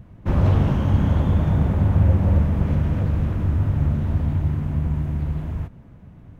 airplane single prop pass distant low moody
airplane, distant, pass, prop, single